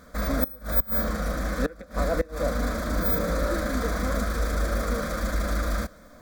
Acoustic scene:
street